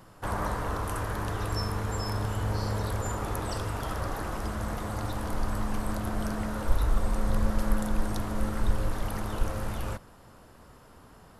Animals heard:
Northern Cardinal, Song Sparrow